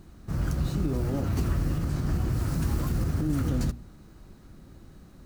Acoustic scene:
subway